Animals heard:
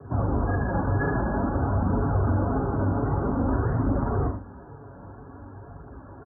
Blue Jay, Ovenbird, Red-eyed Vireo, Rose-breasted Grosbeak